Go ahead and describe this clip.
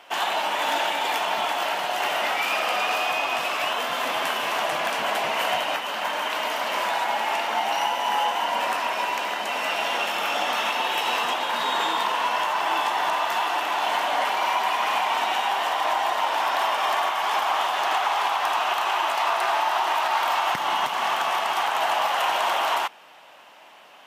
Applause encore
Encore Applause from Toto's live concert in Bulgaria in 2015 year.
auditorium, crowd, clap, toto, applause, live, applauding, audience, clapping, band, show, cheer, performance, people, theatre, encore, concert